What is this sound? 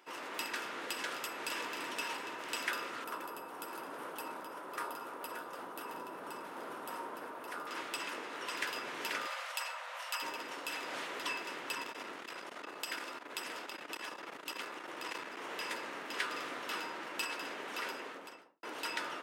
Ambience EXT day flagpoles in wind close
Ambience, flagpoles, EXT, day, wind